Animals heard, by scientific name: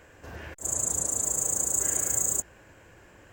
Tettigonia cantans